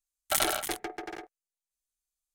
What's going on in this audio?
Smashing a Wooden Container
This is for a video game I was making, but I figured it would be a good idea to share this with everyone.
This is supposed to be the sound of a wooden container being violently smashed open, such as a barrel or a box, or even possibly a wooden wall.
I borrowed a few sounds from the site, tweaked a little of course, and also added some powerful white noise effects to indicate a hard smash. With some layering with twigs cracking and pieces of wood falling on the floor, I think it sounds pretty authentic... or as authentic as it can get!